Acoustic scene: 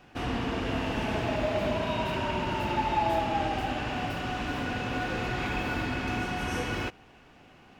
subway station